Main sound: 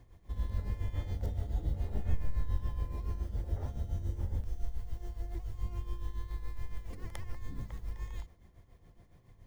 mosquito